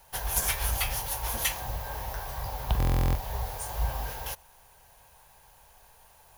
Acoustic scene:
kitchen